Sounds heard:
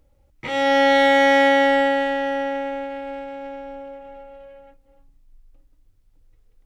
bowed string instrument, musical instrument, music